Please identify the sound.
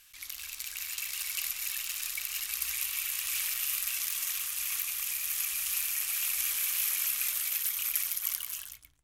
perc-rain-shacker-long
Long rain-shaker sounds, recorded at audio technica 2035. The sound was little bit postprocessed.
perc, percs, shacker